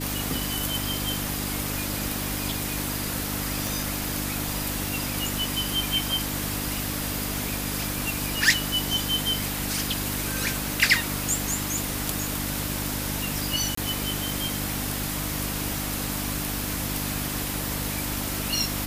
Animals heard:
Red-cheeked Cordonbleu, Sulphur-breasted Bushshrike, White-browed Sparrow-Weaver